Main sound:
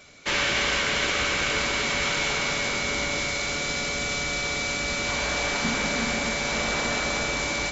pump